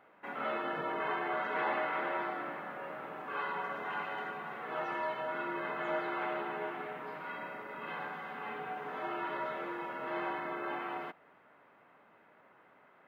20071229.bells.fadein.16bit
Seville's cathedral bells fading in. The sound was recorded 1 km away from source as reflected by a high wall. Changes in volume are caused by changes in wind direction.
church-bells, pealing